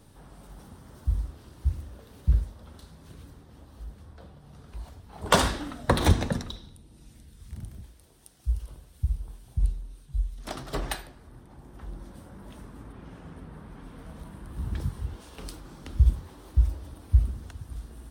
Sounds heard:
footsteps, window open close